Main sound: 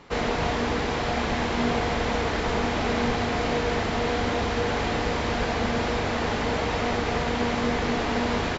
fan